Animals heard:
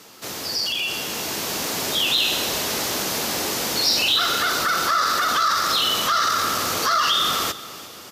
American Crow, Red-eyed Vireo